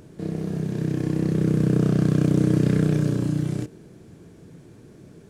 Ambience-Rural-Early Evening-Birds Chirping, Light Wind, Leaves on Trees Rustling, Near and Light Traffic, Light Footsteps, Dog Barking
Recorded using Zoom H5